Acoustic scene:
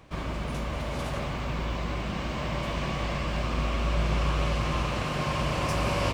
street